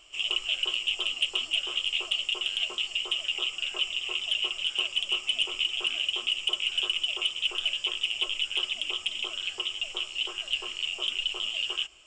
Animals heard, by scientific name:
Boana faber, Leptodactylus latrans, Physalaemus cuvieri, Sphaenorhynchus surdus